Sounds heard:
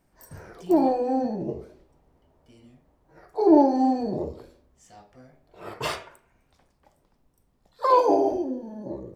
dog, domestic animals and pets, animal